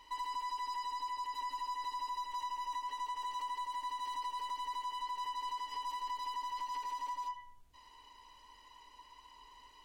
violin tremolo B4
tremolo, violin